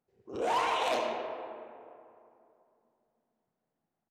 Monster shriek #1
I edited my voice with Audacity to sound like a monster. I added some reverb too.